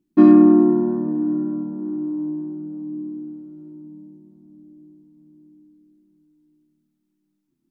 pad short 001
Bell-like little pad.
short, melodic, futuristic, bell, pad, sweep